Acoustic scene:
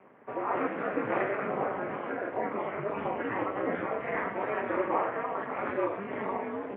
restaurant